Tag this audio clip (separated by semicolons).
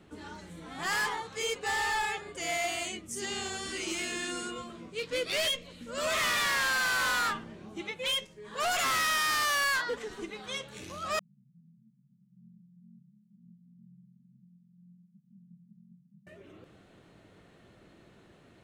birthday; chant; female; ghent; voice